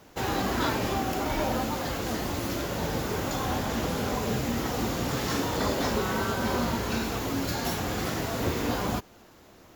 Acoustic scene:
restaurant